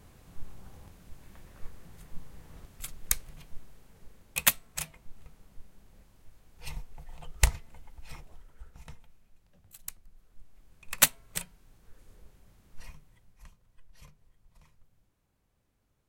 Me cocking and then firing the shutter of a 1930's Ihagee Prontor 2 folding camera at different speeds.